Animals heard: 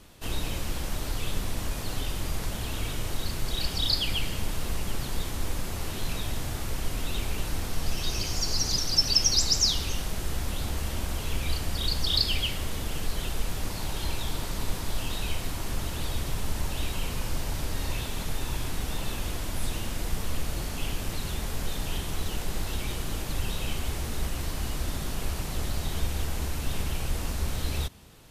Blue Jay, Chestnut-sided Warbler, Mourning Warbler, Red-eyed Vireo